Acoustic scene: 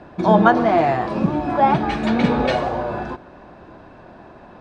restaurant